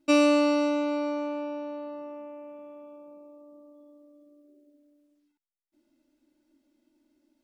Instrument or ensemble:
harpsichord